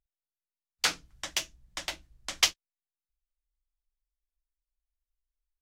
32 baile suecos
baile de zapatos madera
baile, pasos